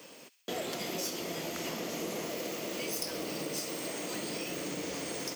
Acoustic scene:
subway